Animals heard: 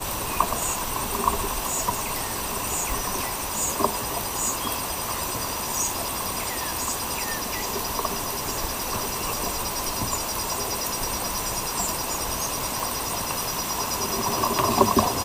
African Emerald Cuckoo